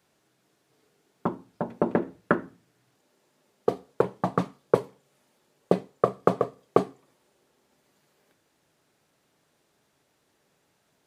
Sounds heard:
knock, door, domestic sounds and home sounds